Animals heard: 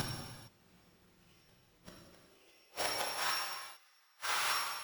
Red-eyed Vireo